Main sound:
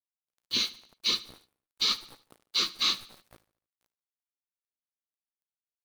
sniff